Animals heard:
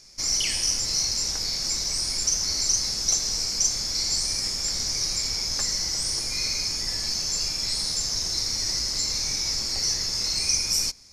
Dusky-throated Antshrike, Spot-winged Antshrike